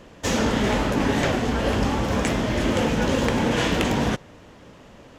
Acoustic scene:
crowded indoor